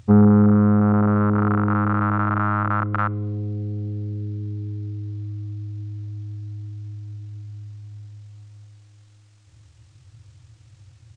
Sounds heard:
keyboard (musical), musical instrument, music